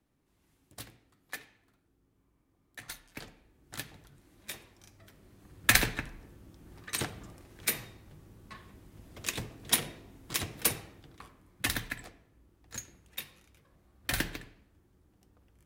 DOORHANDLE METAL
Door Open Close
Close, Door, Doorhandle, Metal, Open